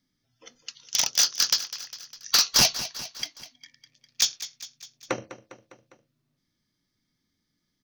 Using sellotape
Freemaster